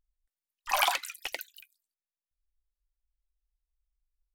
Water pouring 8
Water, pouring, splash, water-drops